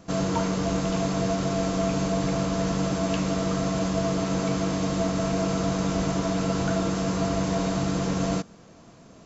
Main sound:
pump